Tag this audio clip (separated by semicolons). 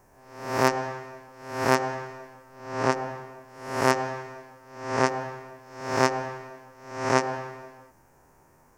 trombone; staccato; brass; horn